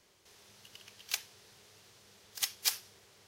this is the sound of me loading my kimber 1911 .45 pistol